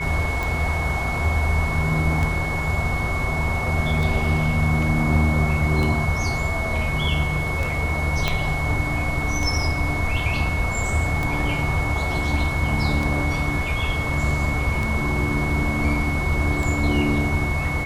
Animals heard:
Gray Catbird, Red-winged Blackbird